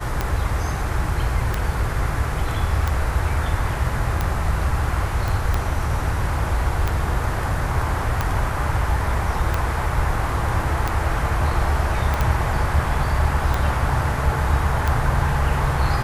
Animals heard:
unidentified bird